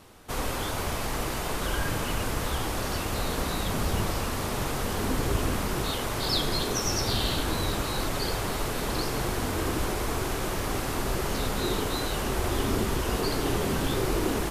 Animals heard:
Dusky Flycatcher, Fox Sparrow, Mountain Chickadee, Mountain Quail, Red-breasted Nuthatch, Western Tanager